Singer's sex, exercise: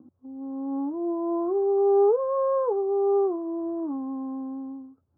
female, arpeggios